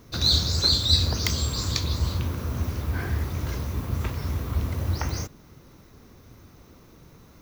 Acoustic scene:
park